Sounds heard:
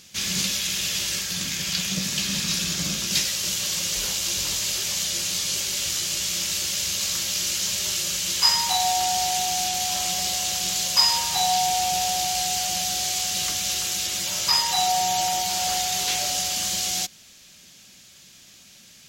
bell ringing, running water